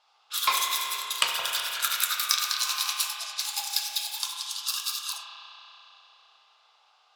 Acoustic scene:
restroom